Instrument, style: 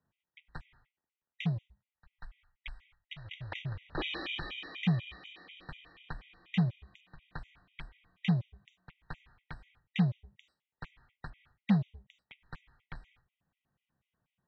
drum kit, rock